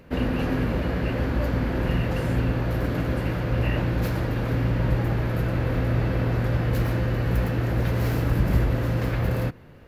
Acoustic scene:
subway station